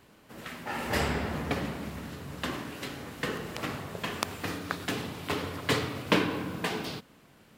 Walking up inside an office stairway
Door to stairwell opens and closes and someone walks up two sets of stairs, the first one slighty faster than the second. Then another door is opened and the walker enters an office where music is playing very softly and there's a bit of an office din. The office portion can also sound like entering a hotel lobby or outer waiting area of a symphony orchestra concert.
The stairwell is concrete and metal. It's very echo-y.
Recorded on a Samsung Galaxy S3